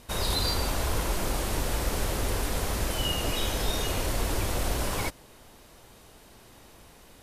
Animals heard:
Hermit Thrush, Hermit Warbler, Orange-crowned Warbler